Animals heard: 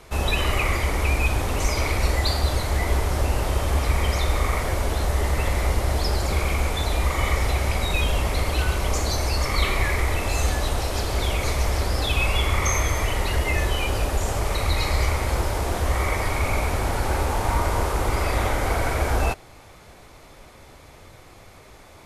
Gray Catbird